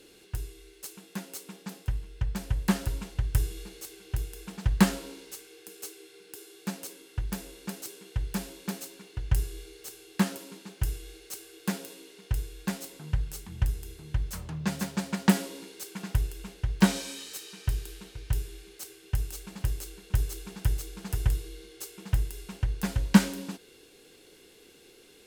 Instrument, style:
drum kit, jazz